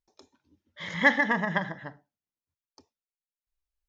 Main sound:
laughter